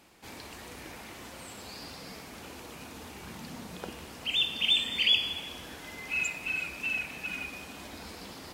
birdsong in moss valley
The sound of birds including the song thrush and blackbird in Moss Valley near Sheffield.
ambiance, ambience, ambient, atmosphere, bird, birds, bird-song, birdsong, blackbird, field-recording, forest, jordanthorpe, moss-valley, nature, sheffield, song-thrush, songthrush, south-yorkshire, spring, thrush, walk, yorkshire